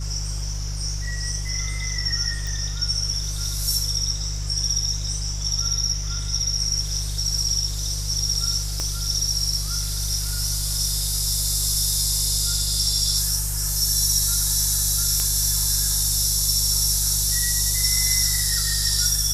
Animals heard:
Amazonian Grosbeak, Black-faced Antthrush, Plain-winged Antshrike, Thrush-like Wren, White-throated Toucan